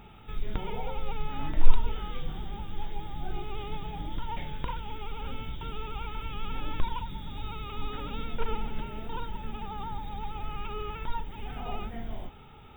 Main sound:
mosquito